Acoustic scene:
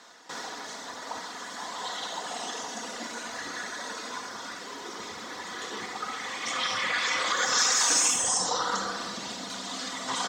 street